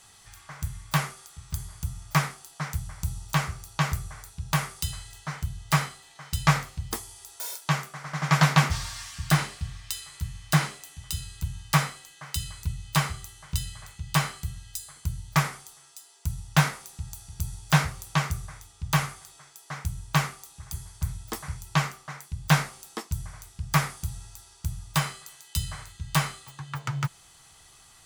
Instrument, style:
drum kit, funk